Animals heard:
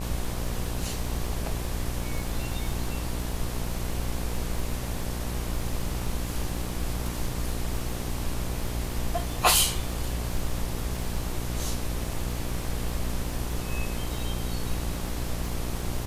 Hermit Thrush